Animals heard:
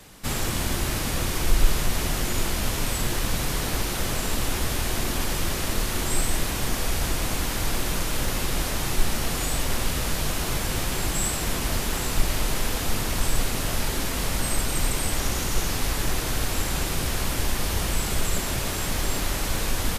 Golden-crowned Kinglet